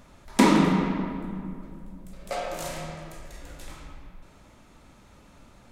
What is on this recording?
A plastic object thrown on a stone floor and rolling around in an empty basement. Recorded in stereo with RODE NT4 + ZOOM H4.